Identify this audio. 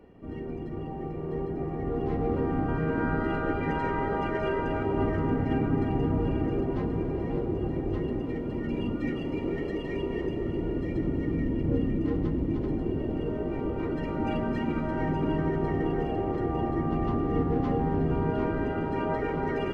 Wind magical Aeolus soaring
A magical storybook wind as the hero flys through the air and soars amidst the clouds.
Granulated wind instruments in Max/msp and Logic 7 Pro